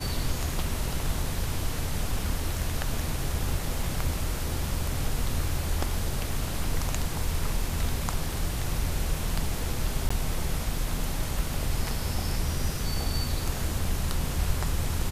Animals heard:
Black-throated Green Warbler